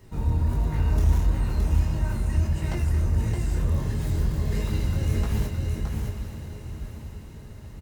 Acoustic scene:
car